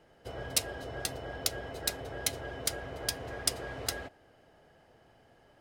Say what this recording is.
A diesel train flushing out the condensation from a particular valve, as I am told. Sounds like electricity sparking or something. It was quite loud, my gain was set extremely low, enough that I didn't pick up any of the road traffic with cars passing a few feet behind me.
Mic: Audio-Technica AT-875R shotgun mic
Recorder: Tascam DR-40